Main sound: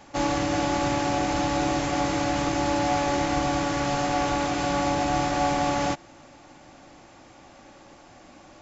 fan